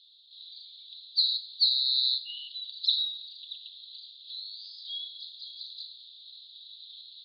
nature grass valley ca 002
Collected recordings of bird and pond life sounds.
recorded at Grass Valley CA USA 2013.
ambiance, ambient, birds, California, field-recording, insects, marshes, nature, pond, Sierra-foothills, spring, USA